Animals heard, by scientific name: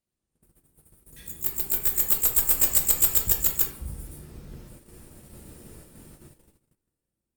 Pholidoptera macedonica